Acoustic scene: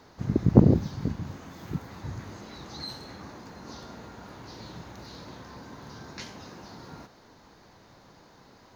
park